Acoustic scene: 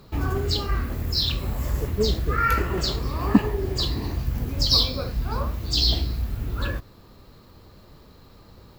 park